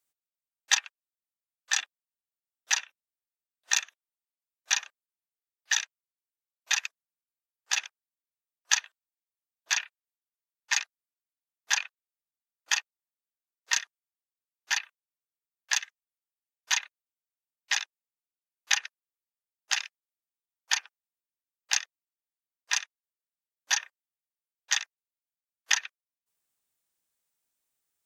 A plain plastic alarm clock clicking